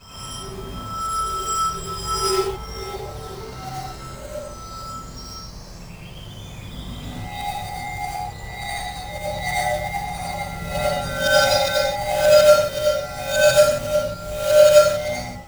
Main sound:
cowbell